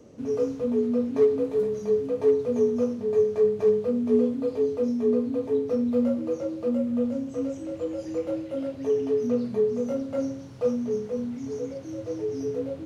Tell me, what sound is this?
Angklung (xylophone) - Bali
Angklung (traditional Balinese bamboo xylophone) recorded in the Neka garden, Bali, Indonesia
Sundanese, percussion, gamelan, Indonesia, traditional, Asia, angklung, keris, bamboo, Neka, Bali, music, xylophone, field-recording